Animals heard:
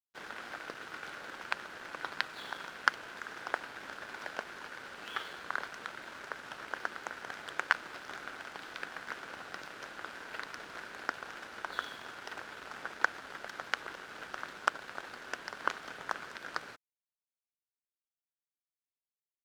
Blue-headed Vireo